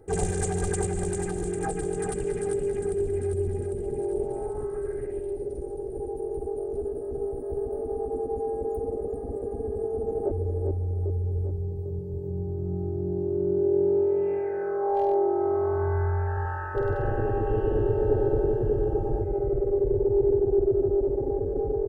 This is an impression of fire. It is created with the Clavia Nord Micro Modular and processed with a Boss SE-50. 'Fire' contains mainly in-harmonic
elements. For this purpose FM-synthesis is used, which represents it's
destructiveness. Is has elements of earth and wind, since both are
needed for 'Fire' to exist. The result is that 'Fire' flares up and fades away.
ambient, competition, elements, fire, impression, soundscape, synthesizer